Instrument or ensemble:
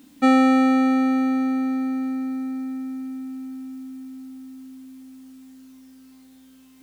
fm piano